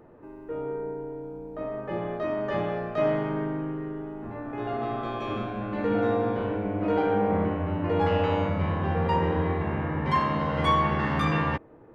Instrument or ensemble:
solo piano